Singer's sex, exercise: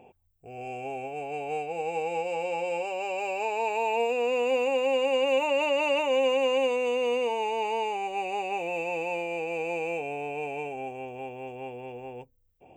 male, scales